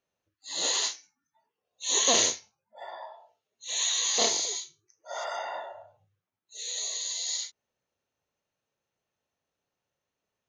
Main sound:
sniff